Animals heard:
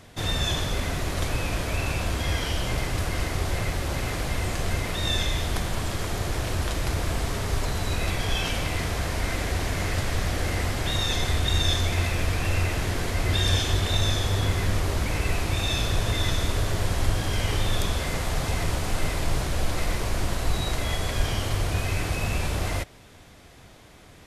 Black-capped Chickadee, Blue Jay, White-breasted Nuthatch